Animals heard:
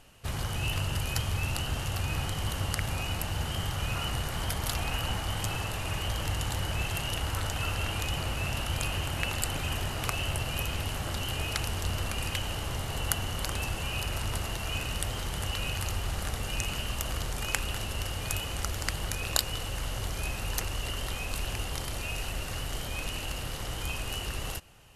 Canada Goose